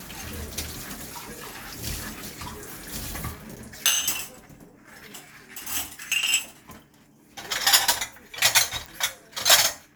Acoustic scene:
kitchen